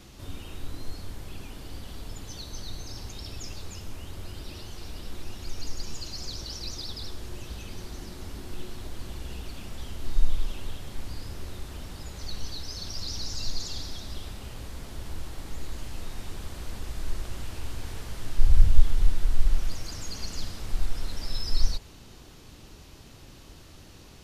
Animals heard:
Black-capped Chickadee, Chestnut-sided Warbler, Eastern Wood pewee, Great Crested Flycatcher, Indigo Bunting, Red-eyed Vireo, Yellow Warbler